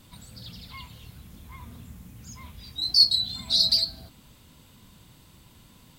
amb - outdoor rooster birds
ambiance, ambience, ambient, background-sound, birds, farm, field-recording, forest, galiza, nature, rooster, soundscape